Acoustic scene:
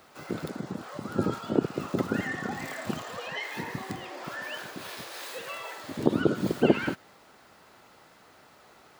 residential area